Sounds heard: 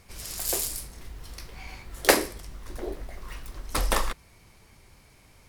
rattle (instrument), percussion, musical instrument, music